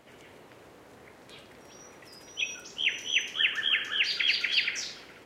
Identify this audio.
Nightingales-concert of several Nightingales in QUADRO-short version
This is an extract of the 30 minutes version of:
(This extract starts at 5:21 of the long version)
For further description of the longer version read here:
Used recording gear:
ZOOM F8
4 x Rode NT1 (without "A" = the black ones)
CH1 = FL
CH2 = FR
CH3 = RL
CH4 = RR
The Download-file is a PolyWAV.
If you need to split the file (e.g. to make a stereo file), you can use the easy to use
from Sound Devices for example.
Comments about this atmo-record are welcome!
Zoom-F8, Surround, birdsong, 4-ch, 4-channel-record, nature, 4-channel-audio, Outdoor, Rode, Nightingales